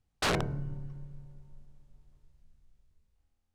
Some paper towel wrapped around piano strings, recorded with Tascam DP008.
Corde grave de piano enroulée dans du papier essuie-tout et frappée de manière traditionnelle par un marteau ! Captés en stéréo par les micros du brave Tascam DP008.
piano, prepared